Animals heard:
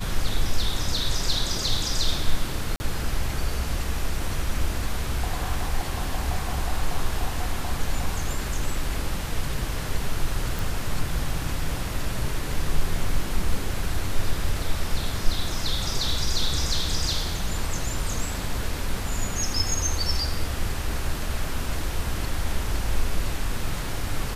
Blackburnian Warbler, Brown Creeper, Ovenbird, Winter Wren, Yellow-bellied Sapsucker